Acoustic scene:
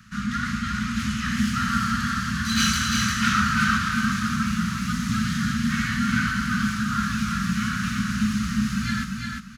crowded indoor